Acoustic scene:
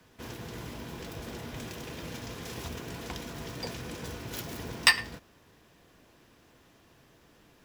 kitchen